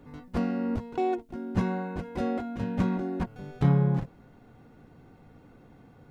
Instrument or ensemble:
acoustic guitar